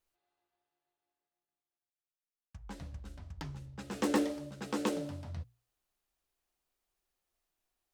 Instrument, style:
drum kit, pop